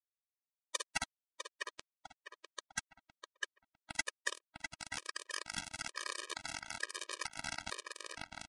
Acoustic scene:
cafe